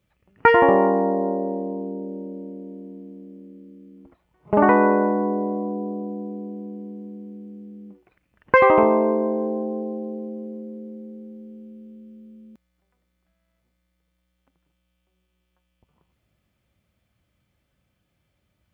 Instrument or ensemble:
electric guitar